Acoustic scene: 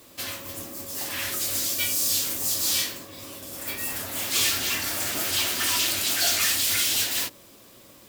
restroom